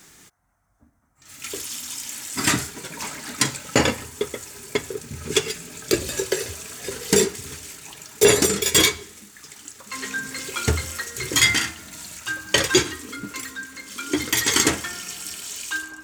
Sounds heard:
cutlery dishes, phone ringing, running water